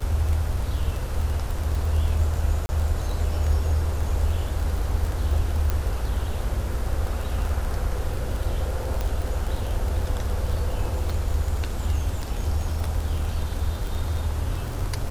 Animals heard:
Black-and-white Warbler, Black-capped Chickadee, Downy Woodpecker, Red-eyed Vireo